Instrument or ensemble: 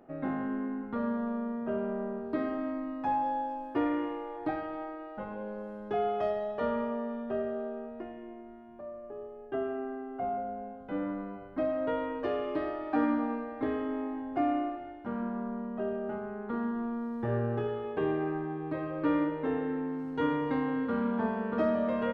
solo piano